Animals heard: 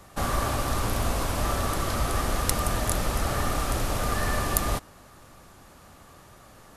Canada Goose